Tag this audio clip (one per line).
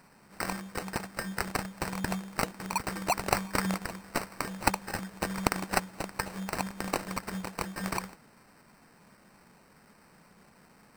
river
water
waves
nature
ambient
drop
splash
field-recording
trickle
babbling
stream
relaxing
splashing
gurgling
relaxation
gurgle
flow
creek
flowing
fountain
liquid
brook